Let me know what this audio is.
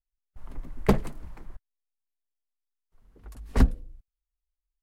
Car Door open and close
opening and closing car door